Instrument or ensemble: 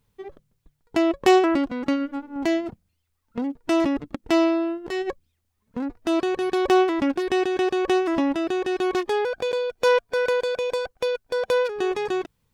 acoustic guitar